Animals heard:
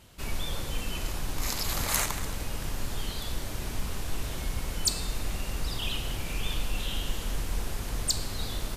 American Robin, Eastern Chipmunk, Hermit Thrush, Scarlet Tanager